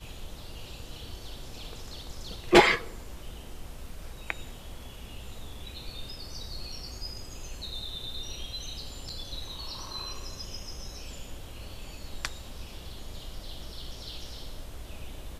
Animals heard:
Black-capped Chickadee, Eastern Wood pewee, Ovenbird, Red-eyed Vireo, Winter Wren